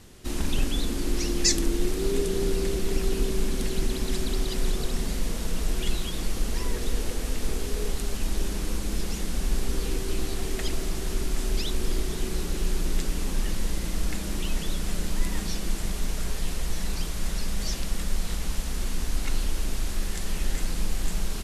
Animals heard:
Chinese Hwamei, Hawaii Amakihi